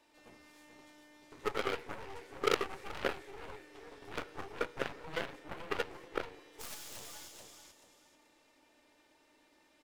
IN Train door speech Dorogozhychi-Lukjanivska
Sound recording from Kiev metro: trip in train from station "Dorogozhychi" to "Lukjanivska" with stops on them.
field-recording, in-train, kyiv, metro, train, transport, voice